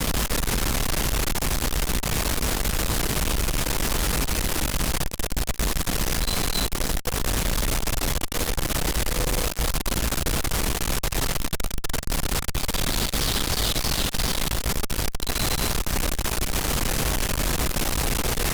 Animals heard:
Black-throated Green Warbler, Mourning Dove, Ovenbird